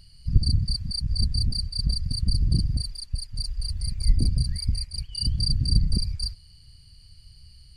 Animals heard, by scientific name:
Gryllus campestris